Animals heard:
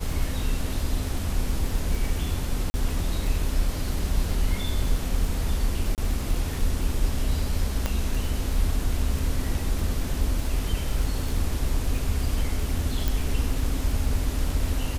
Red-eyed Vireo